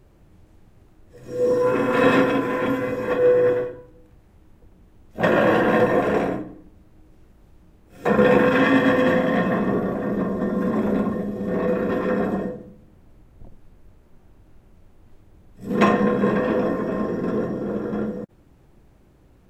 Moving Chair
Zoom H6 Recorder using the XY Stereo microphone. The sound is of a chair being dragged, pulled, across a concrete floor.